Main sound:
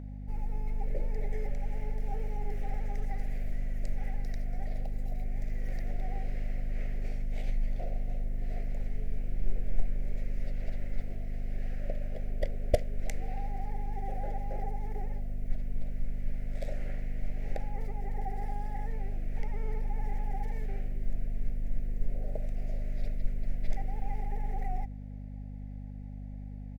mosquito